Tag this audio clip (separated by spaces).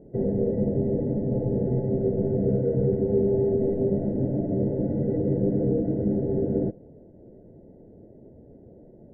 ambient atmosphere drone multisample